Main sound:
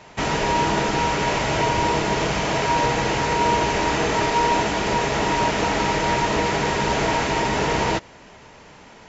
fan